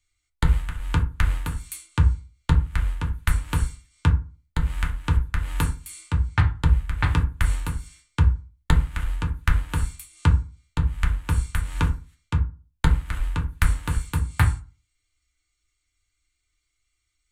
reverb short house beat 116bpm